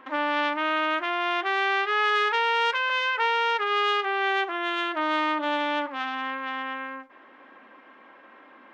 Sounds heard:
trumpet, brass instrument, musical instrument, music